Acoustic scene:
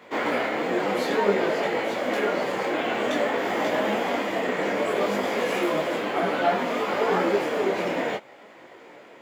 cafe